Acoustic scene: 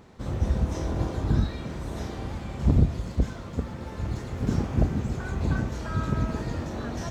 street